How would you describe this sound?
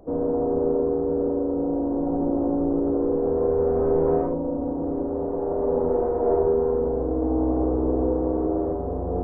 2 chords by preversed reverbs effect on electric guitar .... slow down by adobe premier CS5 about 35%
Ambient, angry, Cinematic, Dark, dim, Drone, echo, Film, guitar, Movie, nerve, preverse, reverbs, strange